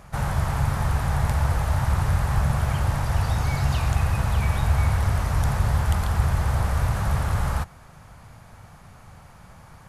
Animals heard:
Baltimore Oriole, Chestnut-sided Warbler